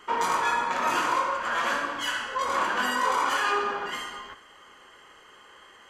Crazy brass
Some crazy fast brass slides muted recorded in big concert hall with Olympus LS11